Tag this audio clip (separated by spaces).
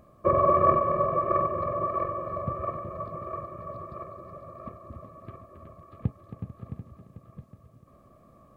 sweetener sci-fi trippy dilation effect sfx time spacey experimental high-pitched sound